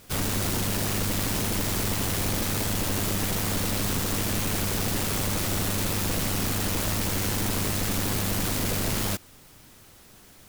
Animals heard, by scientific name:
Leptophyes boscii